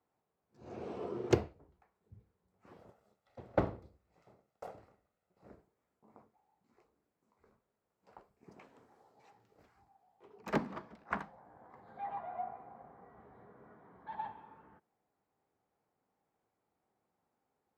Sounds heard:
footsteps, wardrobe drawer open close, window open close